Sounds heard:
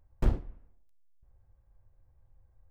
gunshot and gunfire, explosion